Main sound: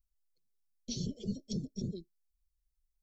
cough